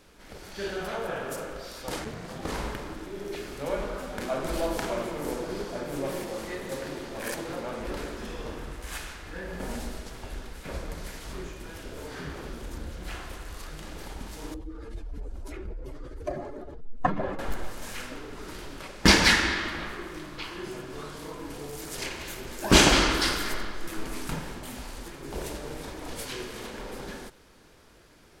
XY recording made with Roland R-26 built-in mics in fight-club gym during training.